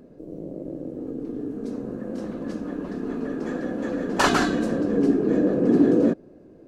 EARTH - A Indiana Line Th-230S loudspeaker is mounted on a cart which movesdown a 10-meter pipe (diameter 30 cm), playing a rolling sound thatturns into braking in the end. The sound is computed in real time bymeans of physical models of impact/rolling [1] and friction [2]. Thephysical models are controlled via a PureData/GEM interface [2-fig.4.a]. Sound is captured by a Beyerdynamic MCD-101 omnidirectional digital microphone placed at the exit of the tube. --------- references --------- [1] Matthias Rath and Davide Rocchesso, Continuous Sonic Feedback from a Rolling Ball , «IEEE Multimedia», vol. 12, n. 2, 2005, pp.
braking, earth, friction, rolling, tube